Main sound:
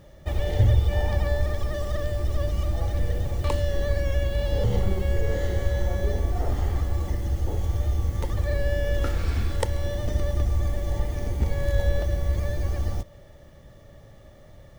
mosquito